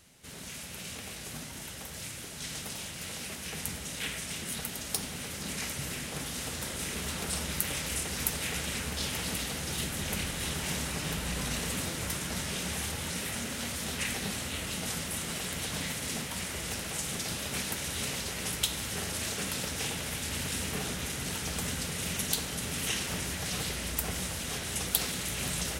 [008] Via Giovanni Bovio (Evening/Rainy)
date: 2011, 30th Dec.
time: 06:20 PM
gear: Zoom H4 + Rycote MINI Windjammer
place: Castellammare del Golfo (Trapani)
description: Recording from inside to the Via Giovanni Bovio while it's raining.
Castellammare-del-golfo, Trapani, bells, drops, people, rainy-day, rural